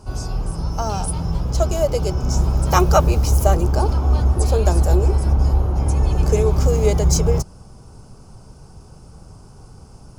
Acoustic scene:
car